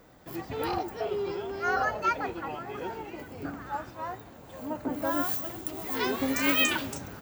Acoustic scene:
residential area